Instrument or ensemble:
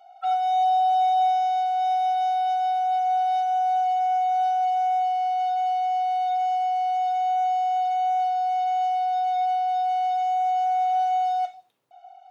baroque soprano recorder